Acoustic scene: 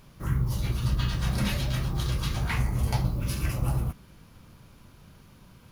restroom